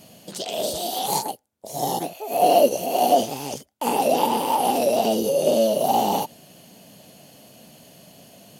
01 - weird/zombie voices original
A sample of me playing with my throat, weird talkings and zombie-like grunts.
Recorded with a PCM-D100.
recording, voice, zombie